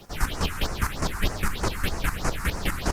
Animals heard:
Red-eyed Vireo